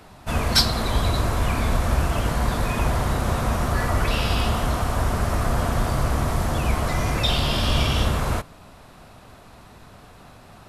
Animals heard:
Red-winged Blackbird